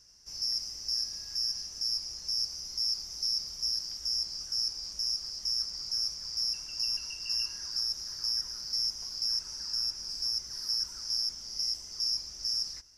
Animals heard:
Hauxwell's Thrush, Thrush-like Wren